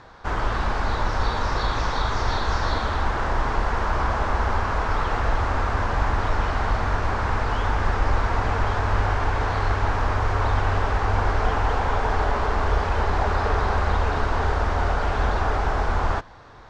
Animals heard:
Ovenbird